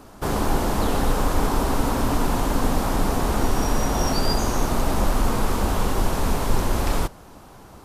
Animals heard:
Black-throated Green Warbler, Red-eyed Vireo